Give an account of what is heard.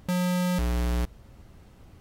Used in my game "Spastic Polar Bear Anime Revenge"
Was synthesized in Audacity.